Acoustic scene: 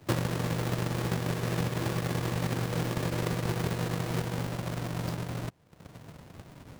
kitchen